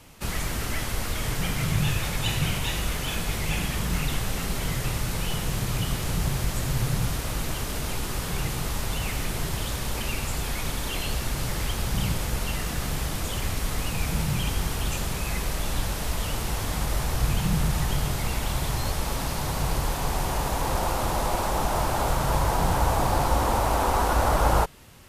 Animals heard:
Acorn Woodpecker, American Robin